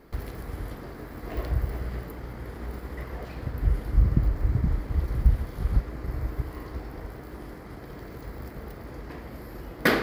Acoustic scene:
residential area